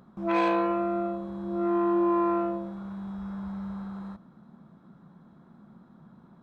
Heavy wrought-iron cemetery gate opening. Short sample of the groaning sound of the hinges as the gate is moved. Field recording which has been processed (trimmed and normalized).